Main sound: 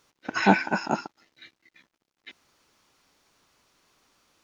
laughter